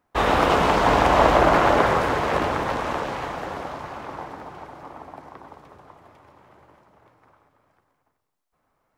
auto car passby slow on snow crunchy